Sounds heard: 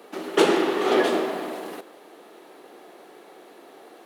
engine, mechanisms